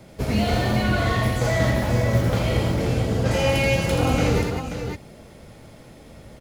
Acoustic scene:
crowded indoor